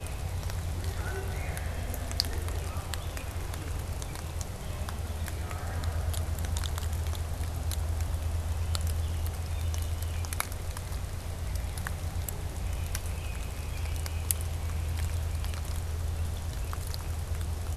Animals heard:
American Robin